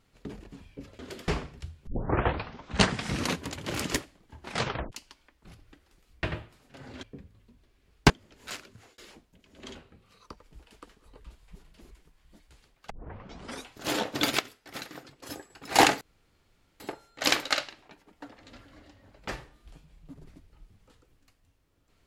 Quickly going through wooden kitchen cabinets